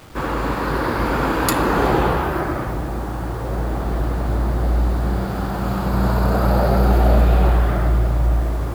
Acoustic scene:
street